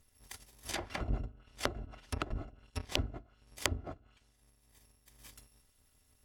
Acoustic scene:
kitchen